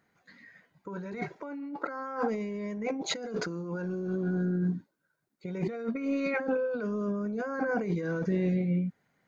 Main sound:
sigh